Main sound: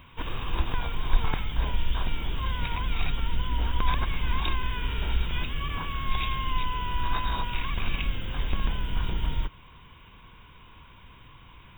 mosquito